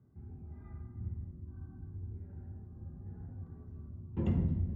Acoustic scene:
elevator